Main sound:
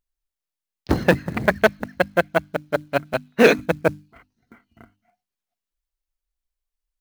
laughter